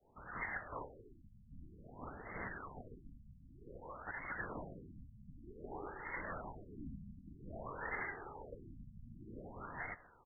best bird spot ever
Birds in urban background
bird, singingbirdsongbird